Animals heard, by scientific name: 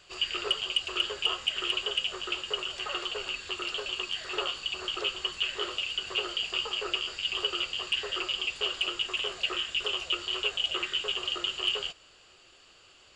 Boana faber, Elachistocleis bicolor, Physalaemus cuvieri, Scinax perereca, Sphaenorhynchus surdus